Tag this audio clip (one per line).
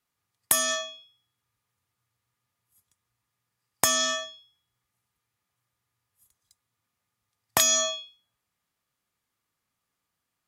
bowl
buddhist
hum
mongolian
monk
overtone
religious
resonance
resonate
sing
singing
tantra
tibetan
tone
undertone
yoga